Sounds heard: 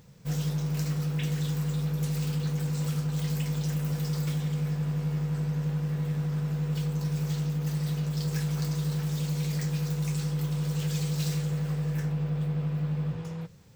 microwave, running water